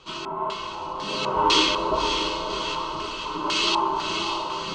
contact mic on satellite dish05
Contact mic on a satellite dish. Rubbing a piece of metal on the satellite dish.
contact-mic, metal, metallic, piezo, scrape, scraping, swish, swishing, tines